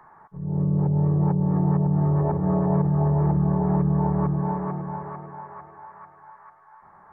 Some thick notes from a Nord Modular patch I made through some echos and gates and whatnot. It should loop OK even.